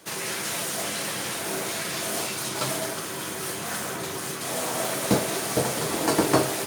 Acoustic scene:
kitchen